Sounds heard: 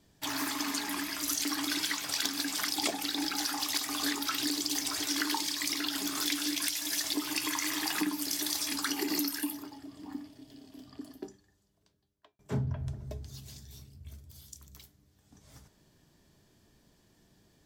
running water